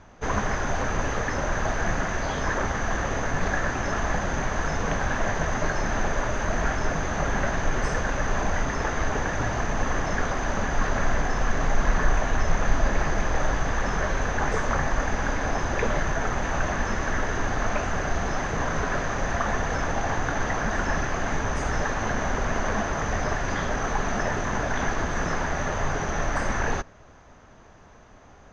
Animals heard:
Cabanis's Wren